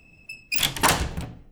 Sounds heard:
squeak, slam, wood, door, domestic sounds and home sounds